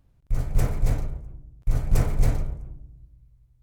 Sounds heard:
knock, door, domestic sounds and home sounds